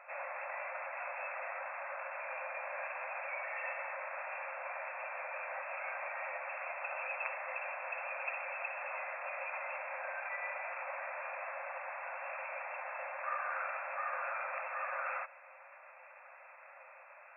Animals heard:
American Crow, Ovenbird, Red-eyed Vireo, Tennessee Warbler, Winter Wren, Wood Thrush